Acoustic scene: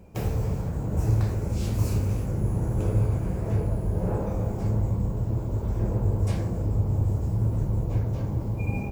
elevator